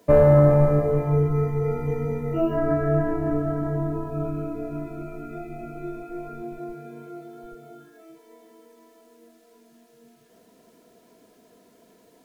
Cinematic melody with electronic sounds.